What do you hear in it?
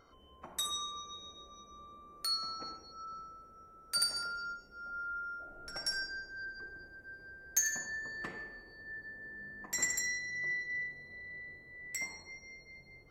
Small bells used by music teacher Flora Terensi, at Ausiàs March school in Barcelona. The Bells are tuned to the seven notes scale do re mi fa sol la si.